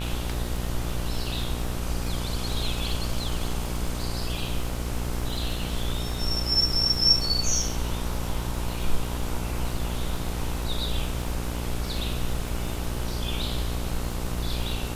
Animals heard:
Black-throated Green Warbler, Common Yellowthroat, Eastern Wood pewee, Red Squirrel, Red-eyed Vireo